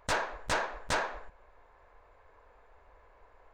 gun shots
My friend clapping